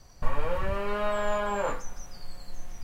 Cow moo #3
A nearby moo.
cattle, countryside, cow, cows, farm, farm-animals, lowing, moo, mooing